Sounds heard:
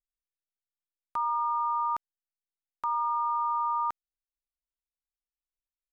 telephone, alarm